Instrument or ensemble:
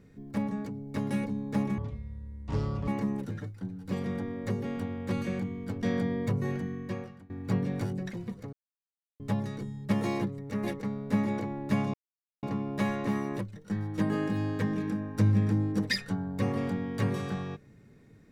acoustic guitar